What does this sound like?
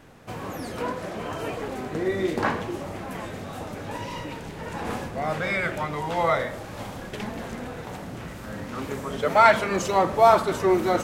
A walk around Monterosso, Cinque Terre, Italy. 2015-04-07.
Recorded with a Zoom H6, XY mic @ 90º setting.
- joaquin etchegoyen
bay, bell, cinque-terre, crowd, italy, monterosso, people, sea, tourists, water